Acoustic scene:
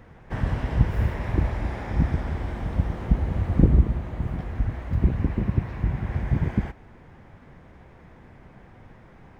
street